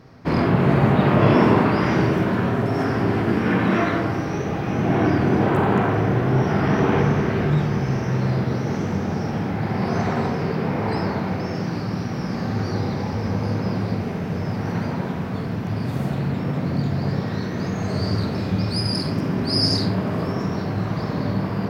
an airplane passes + Swift screeching. Senn MKH60+MKH30 into FR2LE